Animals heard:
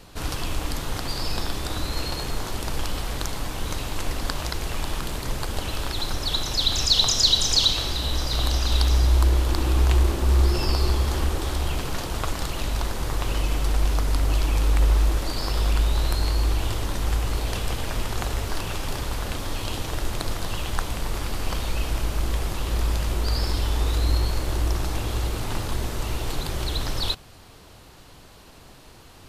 Eastern Wood pewee, Ovenbird, Red-eyed Vireo